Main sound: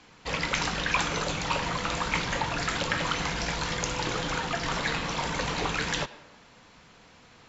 pump